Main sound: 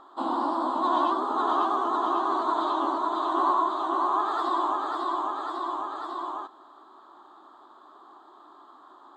singing